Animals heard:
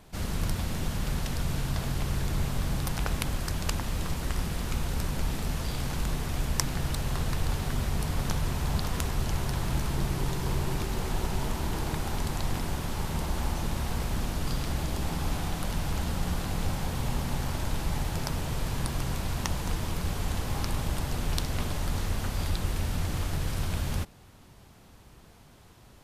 Hairy Woodpecker